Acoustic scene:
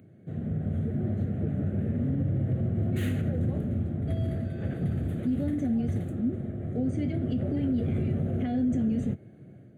bus